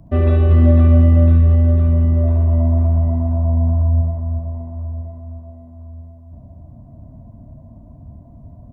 Emin 9 guitar chord interup
an emin9th chord that was interupted when the phone rang listening back it kind of worked
ambient, guitar, phone